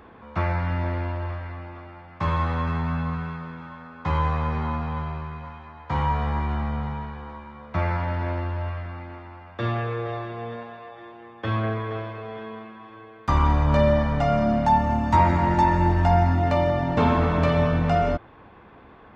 Eerie Piano Intro & Buildup
A little intro I composed in FL Studio with various tuned VST's.
65 BPM.
buildup, creepy, custom, eerie, intro, melodic, moody, mystical, piano, scary, sound, spooky